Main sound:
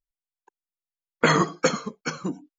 cough